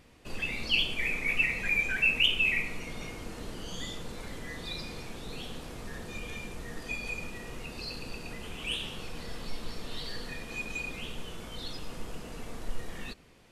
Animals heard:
Apapane, Hawaii Amakihi, Iiwi, Red-billed Leiothrix